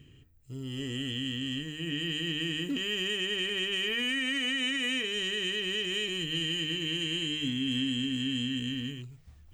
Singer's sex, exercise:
male, arpeggios